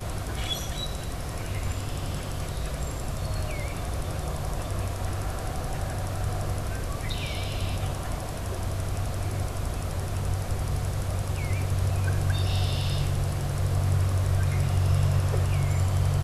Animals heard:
Common Grackle, Eastern Bluebird, Red-winged Blackbird